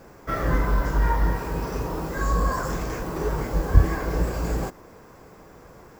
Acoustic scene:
residential area